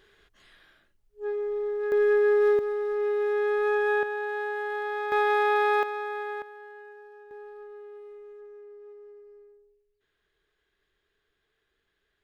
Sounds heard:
wind instrument and woodwind instrument, musical instrument, music